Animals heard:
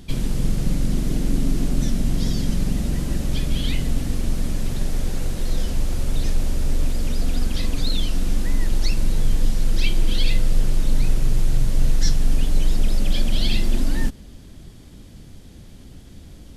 Chinese Hwamei, Hawaii Amakihi, House Finch